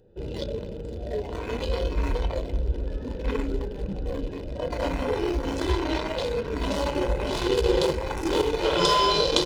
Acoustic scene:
crowded indoor